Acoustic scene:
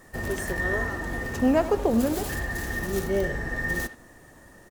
subway